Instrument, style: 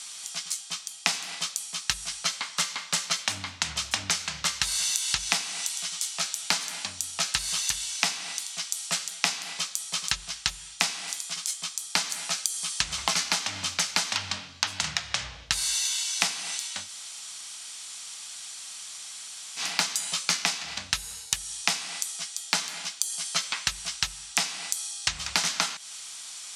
drum kit, rock